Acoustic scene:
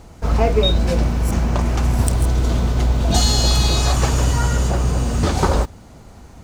bus